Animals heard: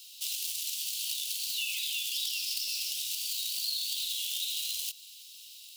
Black-throated Blue Warbler, Veery